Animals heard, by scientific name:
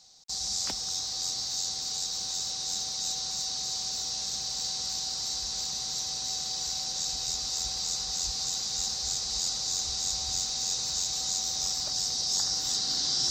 Megatibicen dealbatus